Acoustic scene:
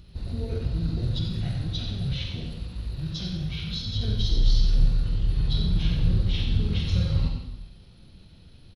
bus